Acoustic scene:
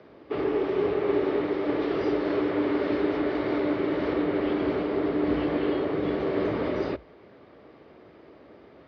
subway